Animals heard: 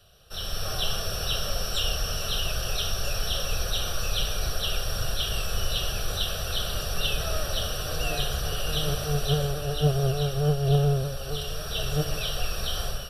Kikuyu White-eye, Yellow-whiskered Greenbul